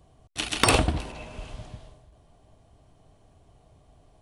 A thin wooden door, locked from the inside with a bolt. Someone forces it open from the outside. This is the sound of the bolt tearing through the wooden door-frame. I mixed the splintering of wood with a dull clang of metal on metal to simulate the situation. Recorded with a Rode Video Mic attached to a camera. My first time recording a sound!